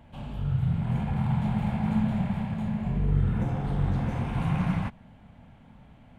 04 - reversed, IR-1
3rd step of sound design in Ableton. reversed the previous sample and added reverb with Wave's IR-1